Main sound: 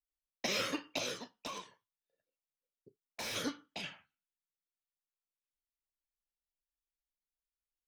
cough